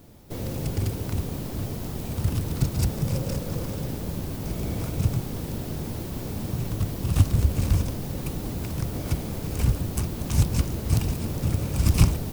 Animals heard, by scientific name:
Gryllus bimaculatus